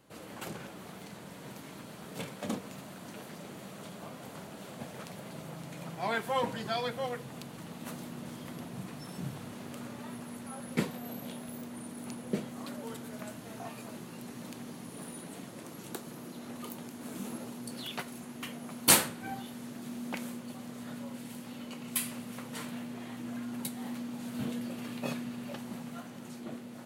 Sound Walk 3 LHS
Helicopter, Talking, Cars Braking, Footsteps, A Car Door Closing, an AC Unit, A locker door being opened and closed and a backpack being zipped up in the Soundscape of Loyola High School's Malloy Commons
A, AC, Braking, Car, Cars, Closing, Door, Footsteps, Helicopter, Talking, Unit, backpack, being, closed, locker, opened, up, zipped